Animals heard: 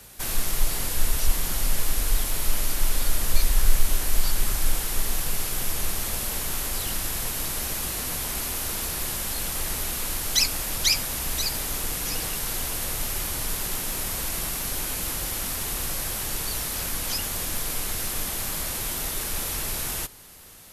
Eurasian Skylark, Hawaii Amakihi, House Finch